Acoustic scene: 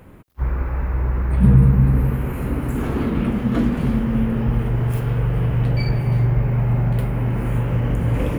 elevator